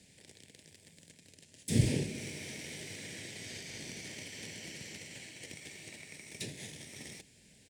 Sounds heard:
hiss